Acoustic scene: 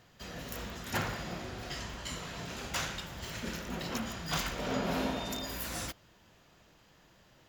restaurant